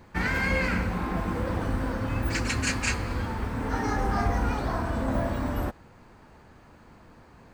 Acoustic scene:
park